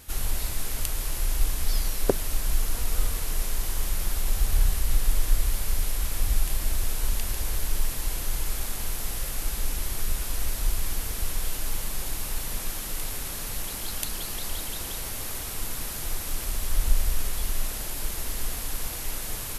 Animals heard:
Hawaii Amakihi